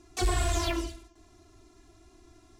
Phasing Beam Variation 02
Used FL-Studio 6 XXL for this sound.
Just modified the "Fruity Kick" plugin and Modified it with lots of Filters,Phasing and Flange effects.
This Sample comes in 3 variations.